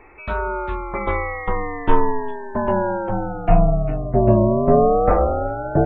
Zajo loop33 looser
remix of a downtempo beat added by Zajo (see remix link above)
filter and vocoder
beat, breakbeat, compression, delay, downtempo, drum, drunked, dub, effect, electro, filter, fx, hiphop, loop, looser, mix, percussive, phaser, phat, processing, remix, strange, vocoder, weird